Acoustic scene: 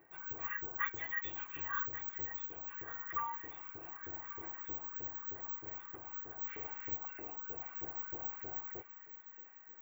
car